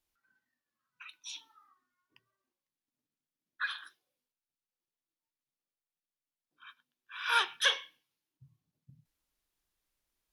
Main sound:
sneeze